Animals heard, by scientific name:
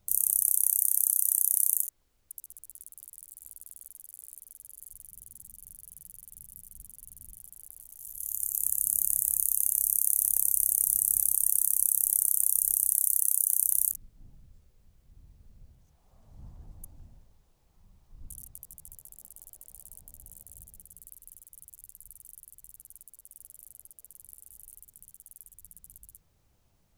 Gampsocleis glabra